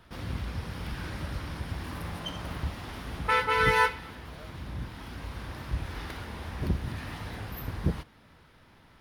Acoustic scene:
residential area